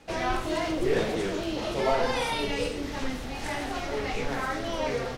museum atrium
People entering the Bay Area Discovery Museum in San Francisco. Near the end of the recording a reporter comes to talk to me about how to get a hold of my boss.Recorded with the Zoom H4 on board mic sitting on a table.